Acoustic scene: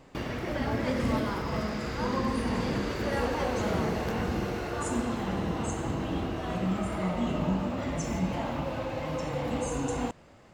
subway station